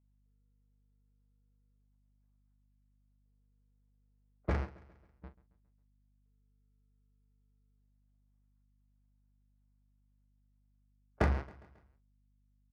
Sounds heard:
phone ringing, window open close